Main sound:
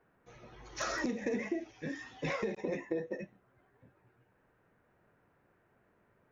laughter